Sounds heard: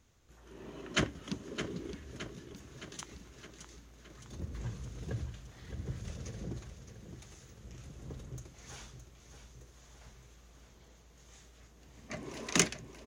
wardrobe drawer open close